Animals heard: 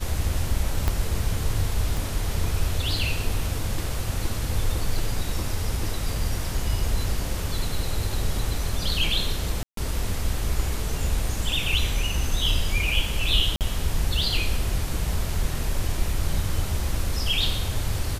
Black-throated Green Warbler, Blackburnian Warbler, Red-eyed Vireo, Scarlet Tanager, Winter Wren